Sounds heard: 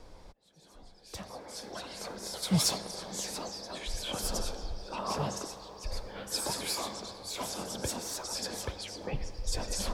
whispering, human voice